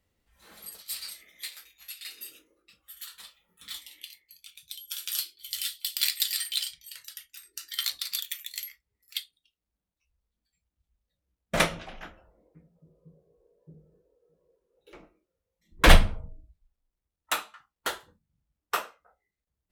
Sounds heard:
door open close, keychain, light switch